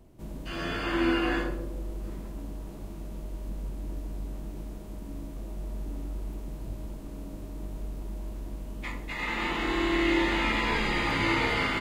ofiice construction
Rumble in the ofiice. Construction works behind the wall.
Recorded at 2012-11-02.
AB-stereo
clastter, construction, growl, ofiice